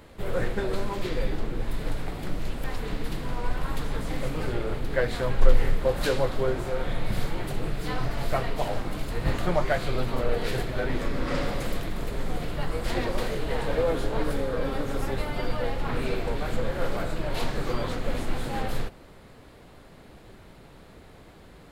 Valencia Manises airport departure 1- waiting room flight calls
In the waiting room at Valencia Airport Manises, chatter from the crowd (Spanish, Portuguese and other languages), several announcements for the flight departure of Ryanair to Porto
Then there is the descent through the corridors and stairs down to the flight runways
Recorded with binaural head-worn microphones soundman okm.